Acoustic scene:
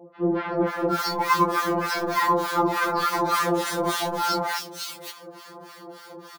residential area